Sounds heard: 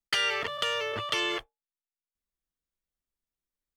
electric guitar, guitar, plucked string instrument, musical instrument, music